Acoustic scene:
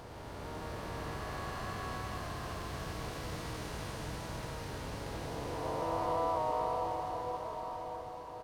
restaurant